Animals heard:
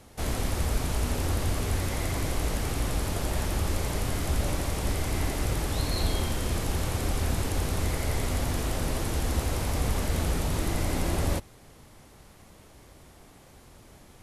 Eastern Wood-Pewee